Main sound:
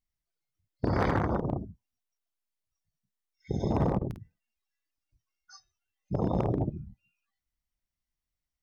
sigh